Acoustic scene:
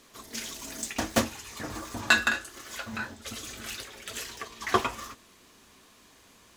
kitchen